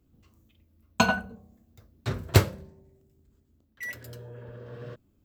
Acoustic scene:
kitchen